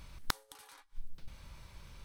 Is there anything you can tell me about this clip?
A metal can dropped on a cement floor